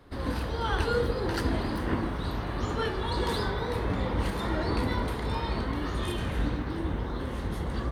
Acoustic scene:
residential area